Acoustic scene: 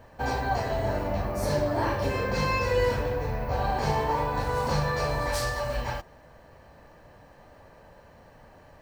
cafe